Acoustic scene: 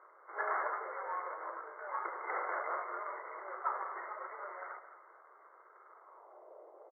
crowded indoor